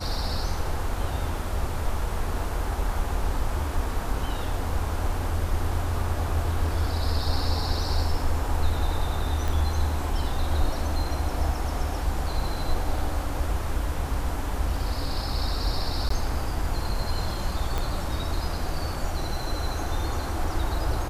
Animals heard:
Blue Jay, Pine Warbler, Winter Wren